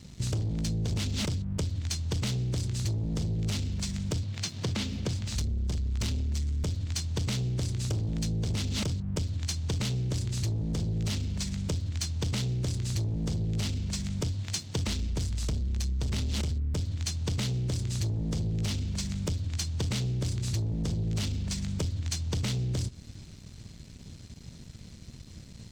oldskool loop
95bpm, hip, hiphop, hop, loop, oldschool, oldskool